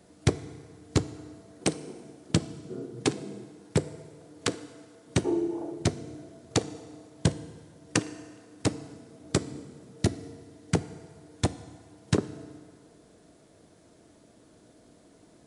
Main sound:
drip